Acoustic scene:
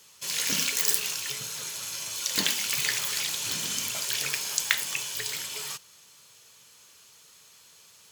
restroom